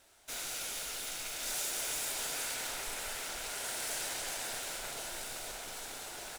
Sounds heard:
boiling, liquid